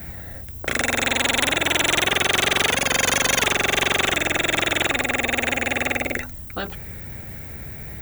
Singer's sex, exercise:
female, arpeggios